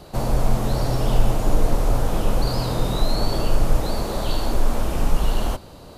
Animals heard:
Eastern Phoebe, Eastern Wood pewee, Red-eyed Vireo